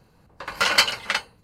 Metal handling bars in container 2
Metal handling bars in container
bars, container, handling, Metal